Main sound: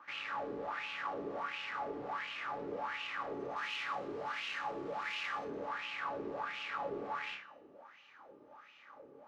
fan